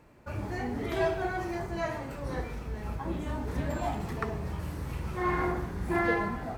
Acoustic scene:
restaurant